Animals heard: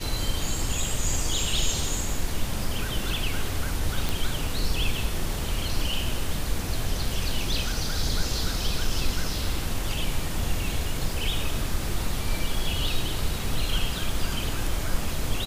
American Crow, Black-and-white Warbler, Chestnut-sided Warbler, Hermit Thrush, Ovenbird, Red-eyed Vireo